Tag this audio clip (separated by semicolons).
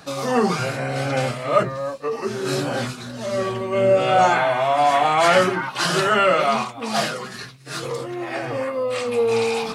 horror; weird; scary; zombies; creepy; terror; suspense